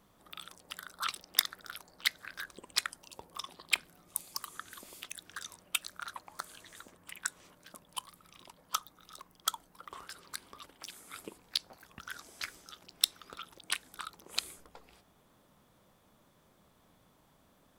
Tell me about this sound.
chewing gum
chewing on gum